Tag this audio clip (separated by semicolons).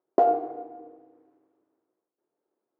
ambient; drum; field-recording; fx; hit; industrial; metal; percussion